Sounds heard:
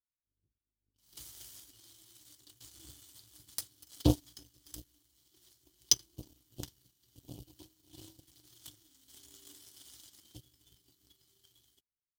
cutlery dishes, phone ringing, running water